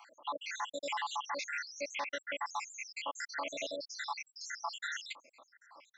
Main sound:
fan